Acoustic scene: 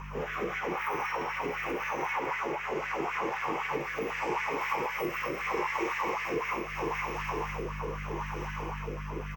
street